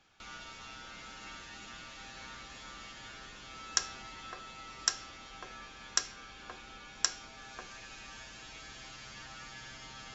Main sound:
valve